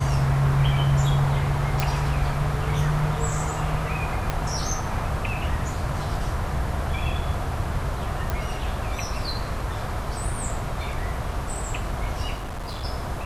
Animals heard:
Gray Catbird